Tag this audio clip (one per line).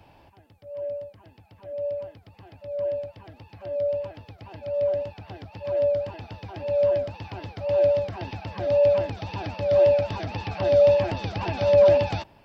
big-bang
conglomerate